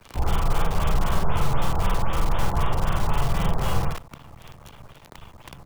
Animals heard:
American Robin, Wood Thrush